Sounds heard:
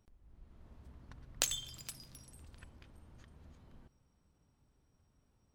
shatter, crushing, glass